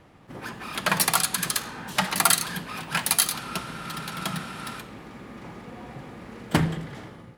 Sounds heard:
coin (dropping), chatter, domestic sounds and home sounds, human group actions